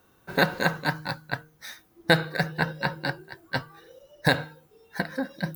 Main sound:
laughter